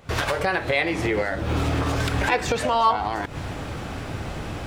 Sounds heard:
conversation, speech, human voice